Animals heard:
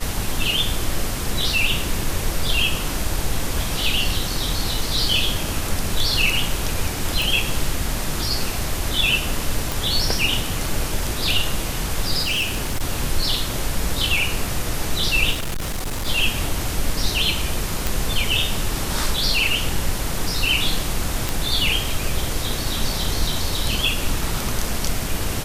Ovenbird, Red-eyed Vireo